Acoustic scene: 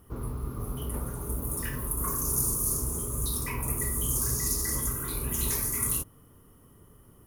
restroom